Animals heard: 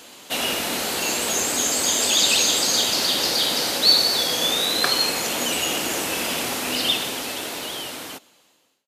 Black-and-white Warbler, Eastern Wood pewee, Ovenbird, Red-eyed Vireo